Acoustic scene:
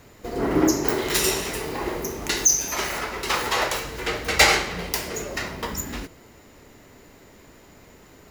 restaurant